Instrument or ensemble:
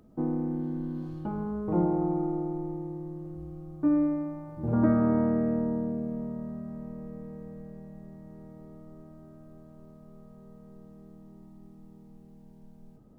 solo piano